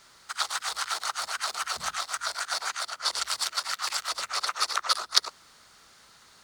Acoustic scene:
restroom